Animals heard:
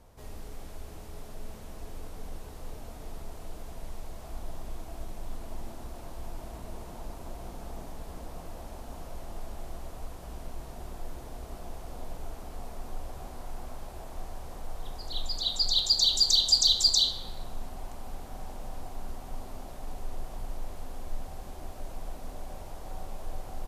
Ovenbird